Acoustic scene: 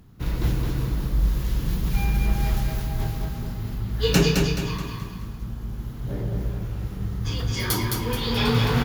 elevator